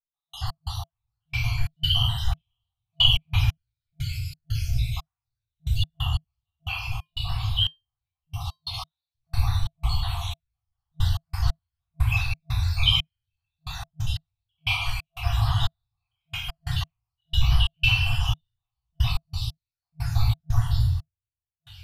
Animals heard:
American Robin